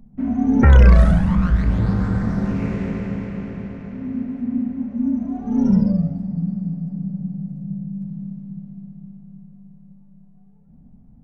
goldfish racing (water)
This little ditty is one of my own electronic beats run through a doppler plugin and added reverb/delay. The effect is really cool.
ambient, soundscape